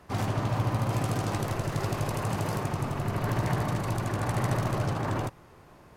Grasmaaier Desteldonkdorp
Someone mowing their front lawn with an old gas driven lawnmower.
This recording was made with a Sanken CS3-e shotgun mic on a Roland R-26 in the afternoon of 14th of July 2014 in Desteldonk (Ghent). Editing was done in Reaper. No compression has been applied.